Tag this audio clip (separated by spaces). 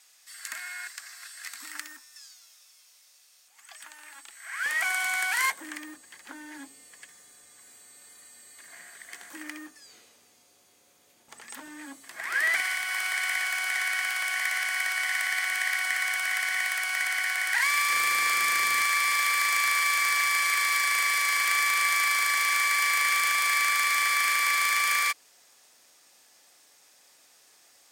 90s cam camcorder camera cassette DVCAM flash forward heads MiniDV pause play rewind stop tape video